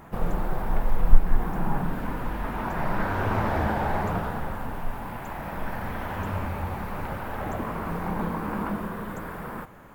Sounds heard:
cricket, motor vehicle (road), vehicle, insect, wild animals, animal